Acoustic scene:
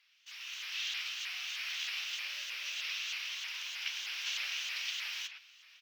residential area